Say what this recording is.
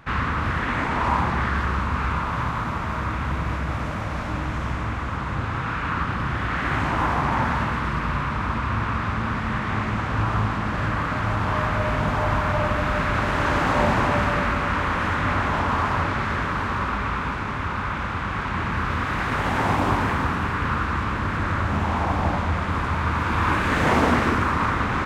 City Highway Busy
Busy, City, Highway